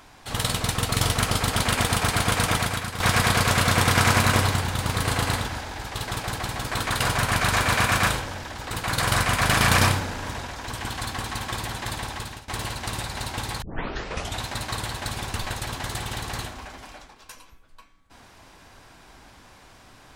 FP Diesel Tractor Start Run
Ford 4000 Diesel Tractor starts and runs in cold weather.